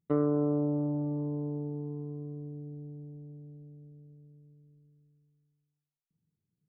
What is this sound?
Second octave note.
guitar, electric, multisample, bass